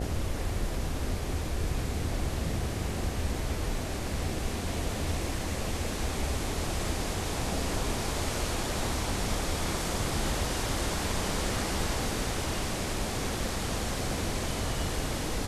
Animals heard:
unidentified bird